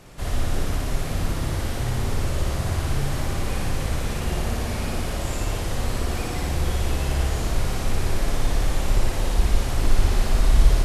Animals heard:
American Robin